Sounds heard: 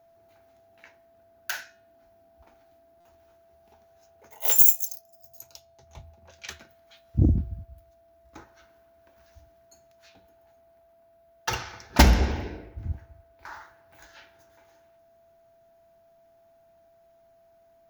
door open close, footsteps, keychain, light switch